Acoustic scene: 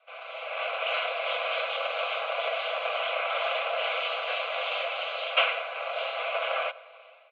restroom